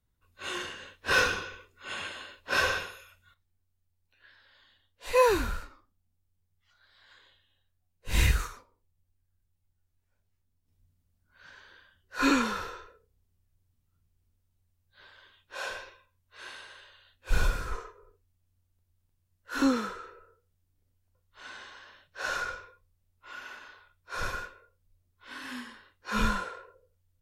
huff and puff
needed some tired huffing and puffing for a video project
exercise, exhausted, panting, tired, breath, puff, breathing, huff, heaving, heavy, exhale, breathe